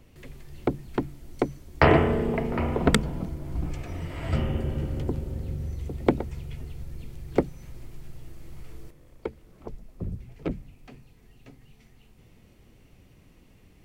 door spring01
Contact mic on a door with a spring
birds, boing, metal, metallic, piezo, spring, twang